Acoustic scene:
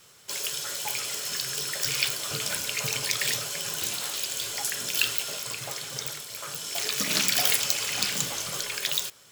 restroom